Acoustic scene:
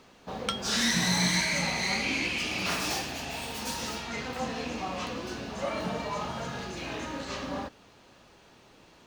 cafe